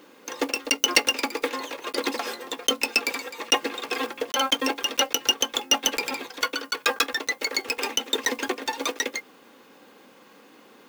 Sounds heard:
bowed string instrument, musical instrument, music